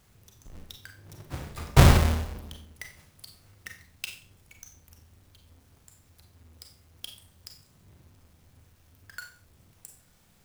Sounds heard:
drip, liquid